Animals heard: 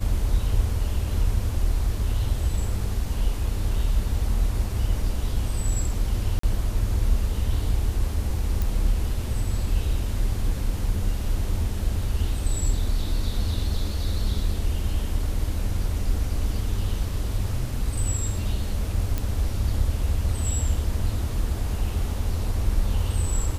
American Goldfinch, Hermit Thrush, Ovenbird, Red-eyed Vireo